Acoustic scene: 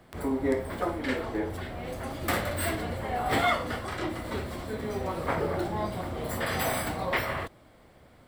restaurant